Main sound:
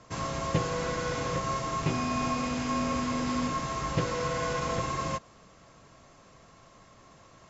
slide rail